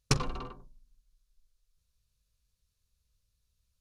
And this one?
Rattling metallic sound. Contact microphone recording with some EQ.
Hit, clang, rattle, Metallic